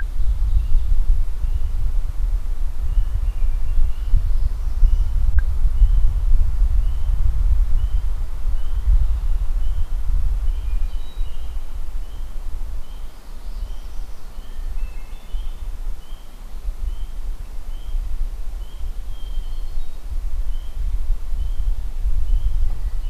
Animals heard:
Hermit Thrush, Northern Parula, Ovenbird